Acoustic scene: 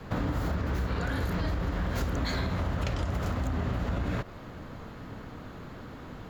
restaurant